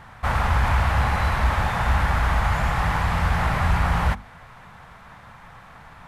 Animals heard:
Black-capped Chickadee